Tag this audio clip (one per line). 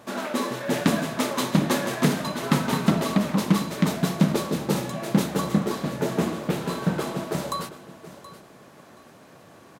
brazylian
city
drum
field-recording
maracatu
marching
megaphone
parade
percussion
rhythm
seville
slogans